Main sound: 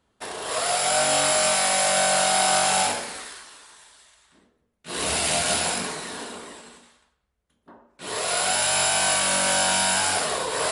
power drill